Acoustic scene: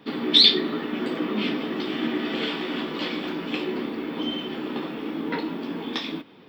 park